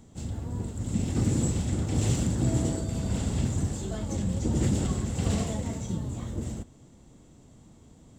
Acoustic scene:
bus